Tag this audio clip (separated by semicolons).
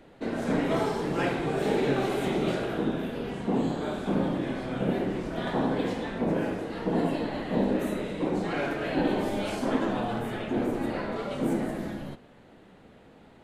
california; long-beach; sound-art; sound-installation; soundwalk-2007